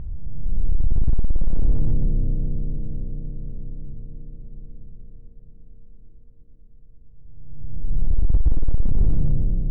A dark suspenseful drone